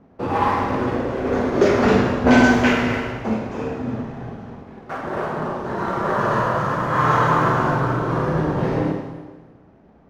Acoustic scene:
elevator